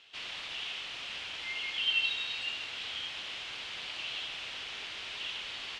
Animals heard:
Blue-headed Vireo, Hermit Thrush, Red-eyed Vireo